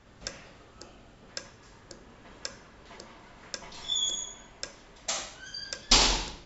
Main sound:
valve